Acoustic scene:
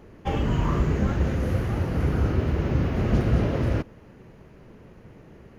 subway station